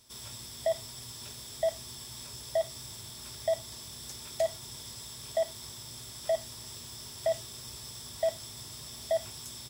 Pulse Monitor with Oxygen noise
hopsital, pulse, oxygen